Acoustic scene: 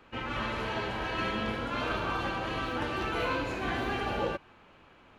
subway station